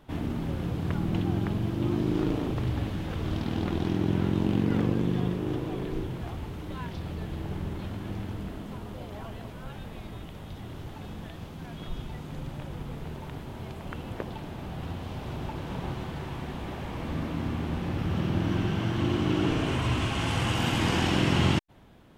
City Noises
This clip is a recording of bustling city sidewalk. The sounds of people talking were recorded on a bus, on a university campus, and in the city of Syracuse. the sounds of cars and trucks passing by were also recorded in the city of Syracuse. The sounds were then piled on top of each other, duplicated, and enter through different speakers to achieve a busier and more bustling atmosphere.
FND112, f13